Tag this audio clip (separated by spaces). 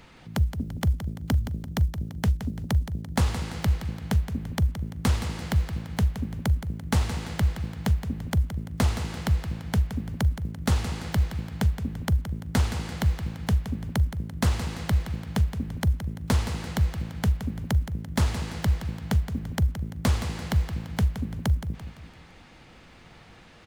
Clap Dance Drum EDM Electro FX HiHat House Loop Minimal Percussion Techno